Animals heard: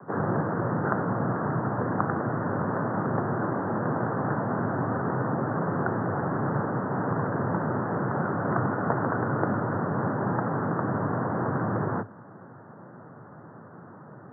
American Crow, Black-throated Blue Warbler, Eastern Wood pewee, Ovenbird, Red-eyed Vireo